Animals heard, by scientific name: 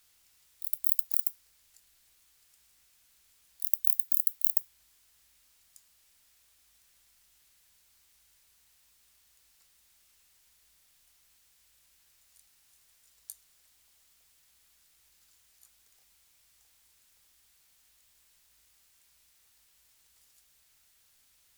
Barbitistes yersini